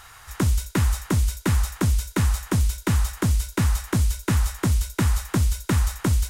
Rhythm 4 170BPM
With Kick Drum. Hardcore 4 x 4 rhythm for use in most bouncy hardcore dance music styles such as UK Hardcore and Happy Hardcore
hardcore, rave, 170bpm, rhythm